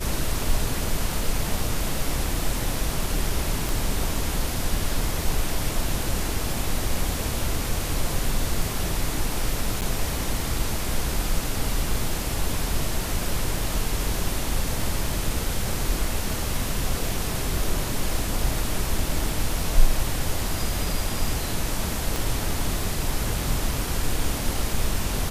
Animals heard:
Black-throated Green Warbler